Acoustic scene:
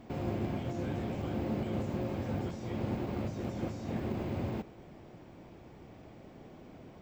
bus